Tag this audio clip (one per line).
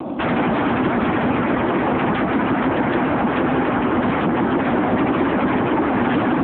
ambiance
ambience
background
blowing
looping
soundscape
turbine
wind
wind-turbine